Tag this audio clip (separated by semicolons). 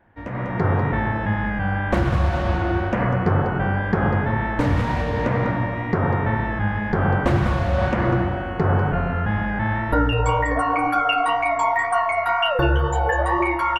burial; cemetery; halloween; loop; music; organ; stupid; theremin; worrying